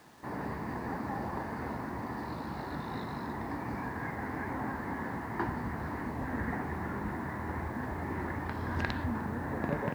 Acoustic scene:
park